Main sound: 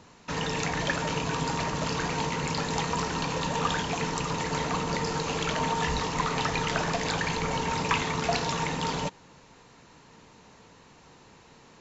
pump